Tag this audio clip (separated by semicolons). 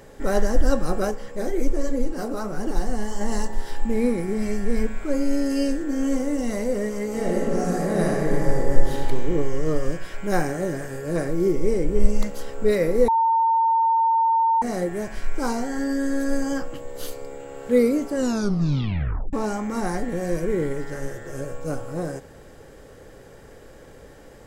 carnatic; carnatic-varnam-dataset; compmusic; iit-madras; music; varnam